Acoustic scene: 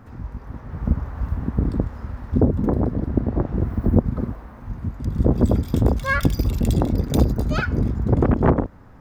residential area